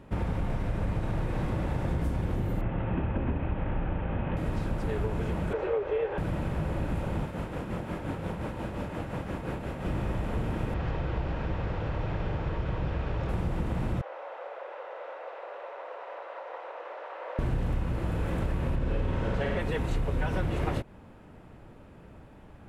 110802-unload blackcurrent
02.08.2011: third day of the research project about truck drivers culture. Neuenkirchen in Germany. Fruit-processing plant (factory producing fruit concentrates). Entry at the back of the factory. Sound of the truck engine. Truck driver and navigation voices.
silos, engine, refrigerating-machine, germany, field-recording, forklift, truck, buzz, drone, factory, voice, navigation, neuenkirchen, noise